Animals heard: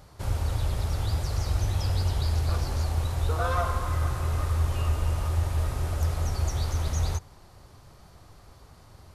American Goldfinch, Canada Goose